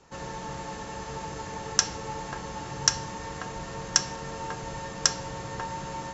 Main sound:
valve